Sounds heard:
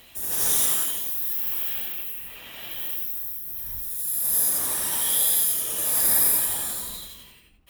hiss